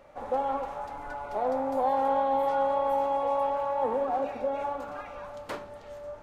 Mosque Recorded in Marrakesh.
Recorded with a Sony PCM D50